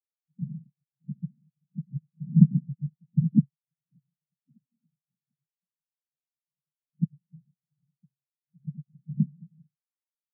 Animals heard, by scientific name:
Neocicada hieroglyphica